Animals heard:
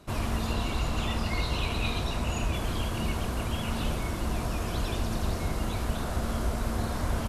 American Robin, Northern Flicker